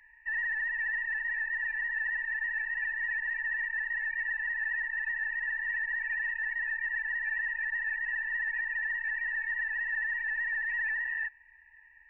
SonicDeathRay 1.8KHz
Warning: this sound is itself a weapon -- listening to it can cause death, or at least severe annoyance.
A seamless loop of a continuous beam sound along the lines of how it was imagined for old sci-fi movies, meaning multiple cross-modulated oscillators. This one has a peak of frequencies in the 1800 Hz range, extending up between 2KHz and 3KHz, so it really gets inside your head and makes it explode. This was created in an Analog Box circuit, which makes it very easy to tweak all the parameters, then turned into a loop with just a bit of editing in Cool Edit Pro.
abox, B-movie, dangerous, death-ray, laser, ray-gun, sci-fi, synthetic, vintage